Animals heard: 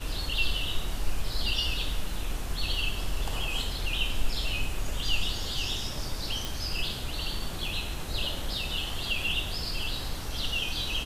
Nashville Warbler, Red-eyed Vireo